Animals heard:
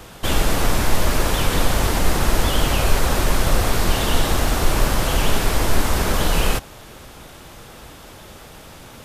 Red-eyed Vireo